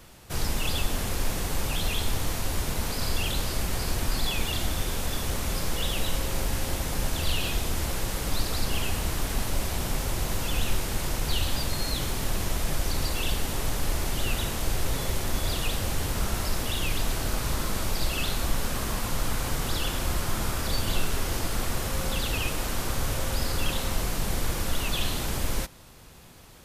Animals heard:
Red-eyed Vireo, Song Sparrow